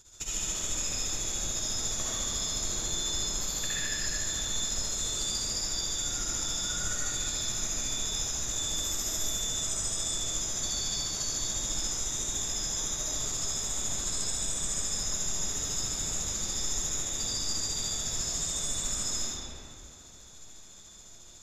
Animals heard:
Buckley's Forest-Falcon, Ferruginous Pygmy-Owl, Tawny-bellied Screech-Owl, unidentified bird